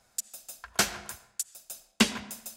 Drumloop 03 99bpm
Roots onedrop Jungle Reggae Rasta
Rasta, Roots, Reggae, onedrop, Jungle